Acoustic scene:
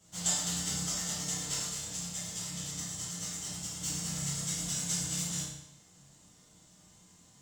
restroom